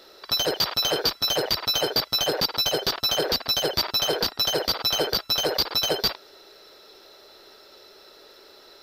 Freya a speak and math. Some hardware processing.
circuit-bent, glitch, speak-and-math